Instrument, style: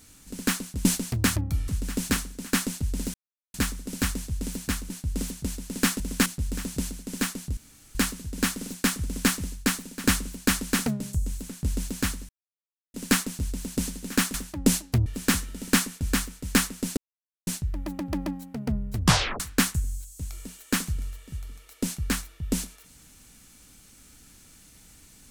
drum kit, latin